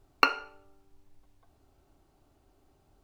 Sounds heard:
bowed string instrument, musical instrument, music